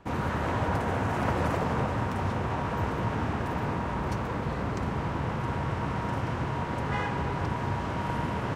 Louisville Downtown
Recorded at Jefferson Square Park. Recorded around 9am on 1/30/2018. Recorded with a Sound Devices MixPre-3 with two Rode NT5's in a X-Y setup.
cityscape, congestion, talking, ambient, Road, people, atmosphere, Public, Transportation, Street, trucks, design, Travel, Transport, Cars, Passing, field-recording, downtown, Traffic, Bus, walking, Louisville, sound, general-noise, soundscape, City, Kentucky, footsteps